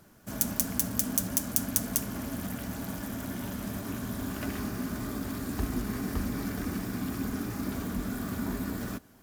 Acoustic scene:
kitchen